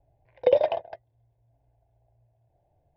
Ice Into Martini Shaker FF292
Dropping ice into martini shaker, ice hitting metal
ice, martini-shaker